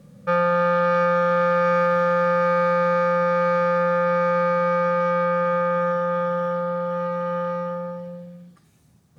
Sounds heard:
wind instrument and woodwind instrument, musical instrument, music